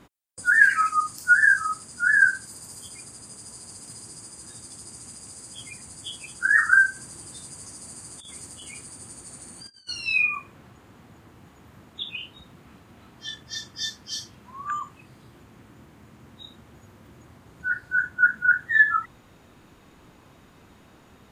birds at the city.
birds, sing